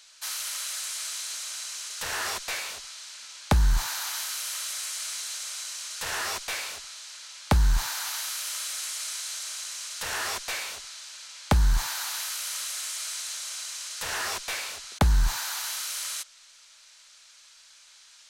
Grinding Beat 4
120 BPM Highly Processed Drum Beats
beats, effected, processed